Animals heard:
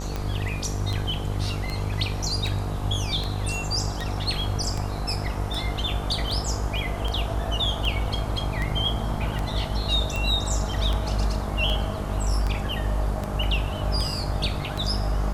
Gray Catbird